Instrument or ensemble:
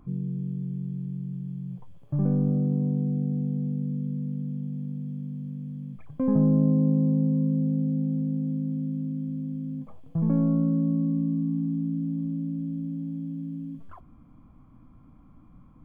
electric guitar